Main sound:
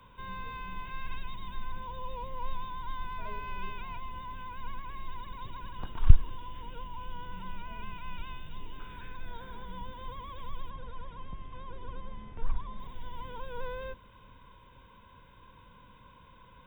mosquito